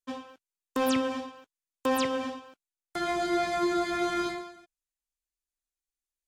race countdown1
No need to mention me.
Simple race semaphore countdown.
This sound was made with Audacity Software, using a base sound and aplying some filters to it.
car, carreras, cars, coches, contador, countdown, counter, green, light, luces, luz, preparado, race, ready, red, roja, rojo, semaforo, semaphore, threetwoone, tresdosuno, verde